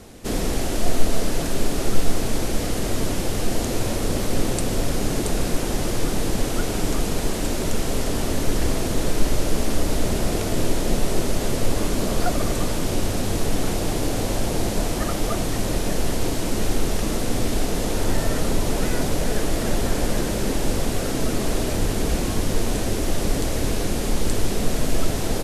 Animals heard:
Erckel's Francolin